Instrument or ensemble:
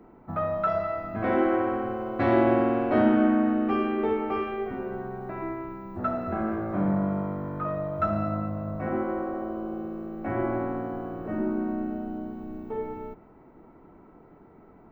solo piano